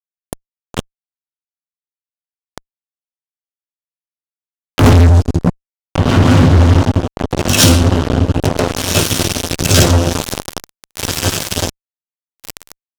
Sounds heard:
door open close, footsteps